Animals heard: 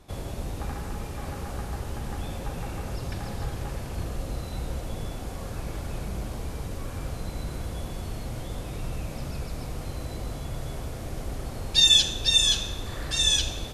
Blue Jay